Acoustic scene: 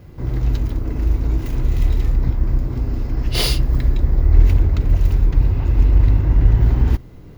car